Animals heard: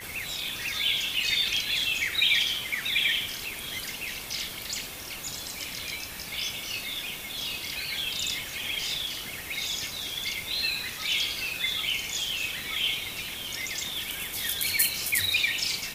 White-browed Robin-Chat